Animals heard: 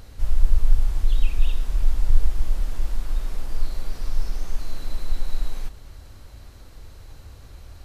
Black-throated Blue Warbler, Red-eyed Vireo, Winter Wren